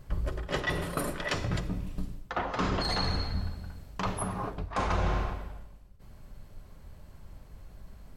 Cellule intérieur
Inside a prison cell when the door is closing
cell, closing, door, inside, prison